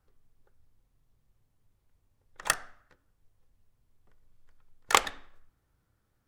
House Door Lock And Close Interior
House door lock and closed. Recorded using an Oktava MK012 and Marantz PMD661 recorder.
close, closing, door, doors, house, lock, opening, wooden